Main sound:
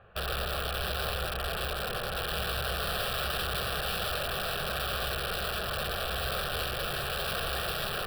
fan